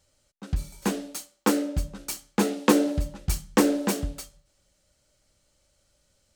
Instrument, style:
drum kit, funk